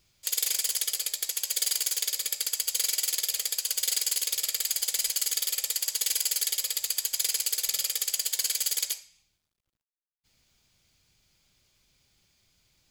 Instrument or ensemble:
ratchet